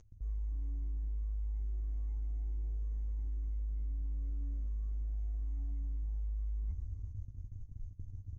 Free drone. Recorded using homemade contact microphones. The OS-XX Samples consist of different recordings of fans, fridges, espressomachines, etc. The sounds are pretty raw, I added reverb, and cut some sub. I can, on request hand out the raw recordings. Enjoy.